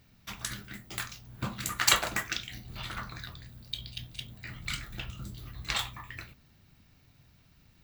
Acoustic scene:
restroom